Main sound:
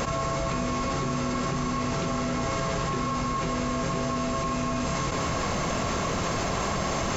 slide rail